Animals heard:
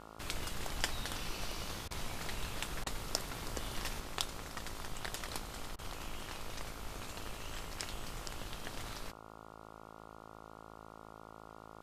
Black-throated Blue Warbler, Blackburnian Warbler